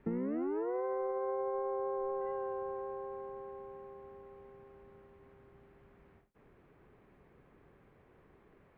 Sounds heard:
guitar, plucked string instrument, musical instrument, music